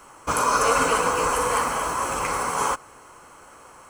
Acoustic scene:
subway station